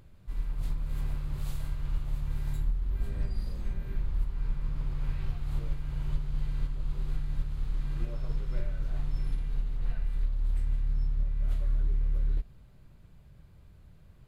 Elephant & Castle - Short bus journey
ambiance, field-recording, general-noise, ambient, soundscape, background-sound, london, atmosphere, ambience, city